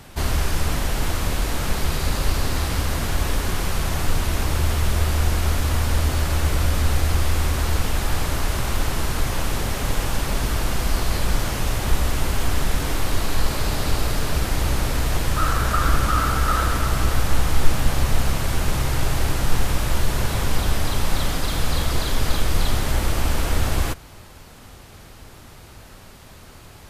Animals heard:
American Crow, Black-throated Blue Warbler, Ovenbird, Pine Warbler